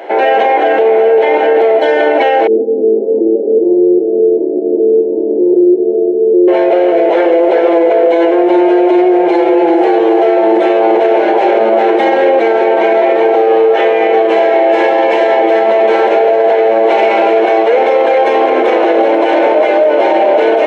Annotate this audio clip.
a hofner played through a Laney tube head, marshall stack, delay and slight gain